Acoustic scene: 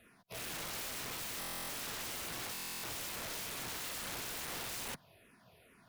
restroom